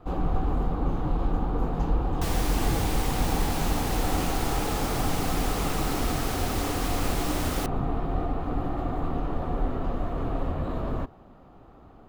Budapest Metro line 2. from Örs vezér tere to Blaha Lujza tér (five stations). Ambiance sounds were recorded by MP3 player during the trip.
subway, underground, metro, transport, motor, vehicle, field-recording, horror